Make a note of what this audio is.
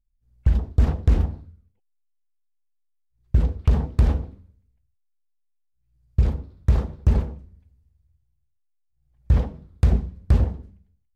door wood bang on aggressively various